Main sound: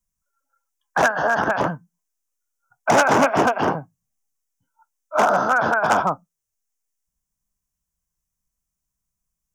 throat clearing